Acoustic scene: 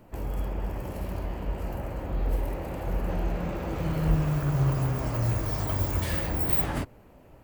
street